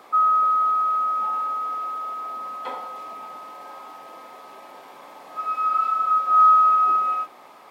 a shotgun mike and speakers + amp